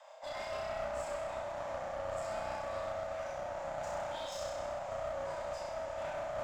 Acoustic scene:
subway